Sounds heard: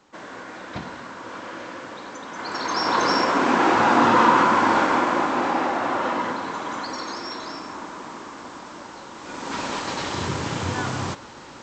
bird vocalization and bird call and bird song, bird, wild animals, animal